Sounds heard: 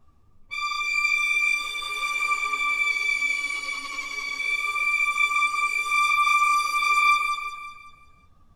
bowed string instrument, musical instrument, music